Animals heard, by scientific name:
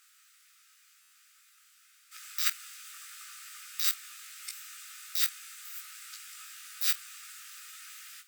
Poecilimon zimmeri